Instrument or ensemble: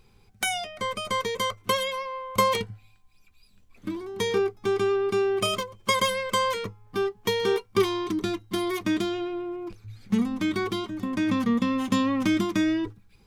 acoustic guitar